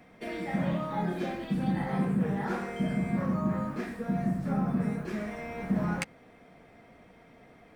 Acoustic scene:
cafe